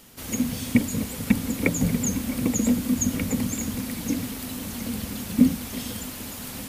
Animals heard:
Mouse-colored Penduline-Tit